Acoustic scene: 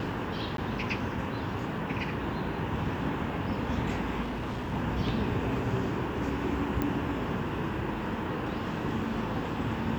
residential area